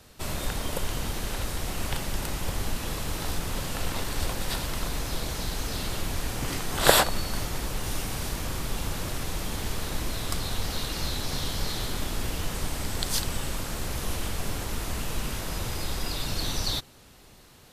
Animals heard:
Black-capped Chickadee, Black-throated Green Warbler, Hermit Thrush, Ovenbird